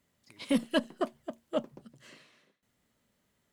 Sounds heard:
giggle, laughter, human voice